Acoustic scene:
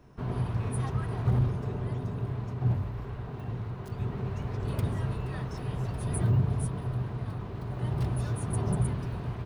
car